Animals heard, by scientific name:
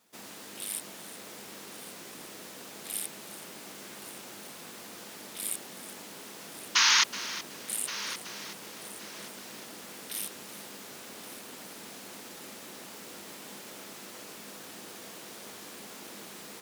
Chorthippus brunneus